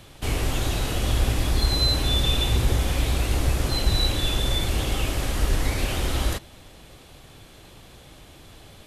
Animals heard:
Black-capped Chickadee